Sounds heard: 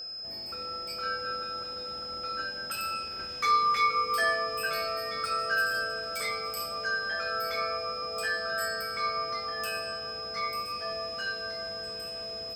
wind chime, chime, bell